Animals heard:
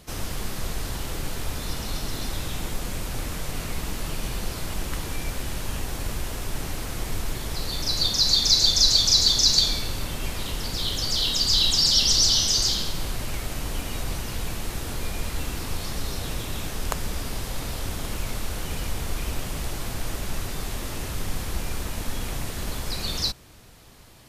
Black-throated Blue Warbler, Hermit Thrush, Mourning Warbler, Ovenbird